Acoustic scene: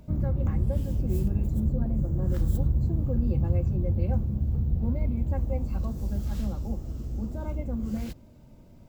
car